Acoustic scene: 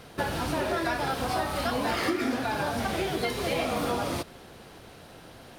restaurant